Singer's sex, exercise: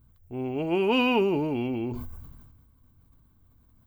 male, arpeggios